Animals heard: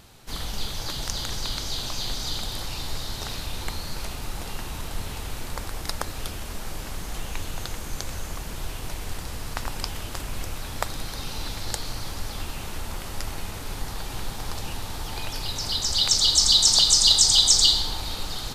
Black-and-white Warbler, Black-throated Blue Warbler, Ovenbird, Red-eyed Vireo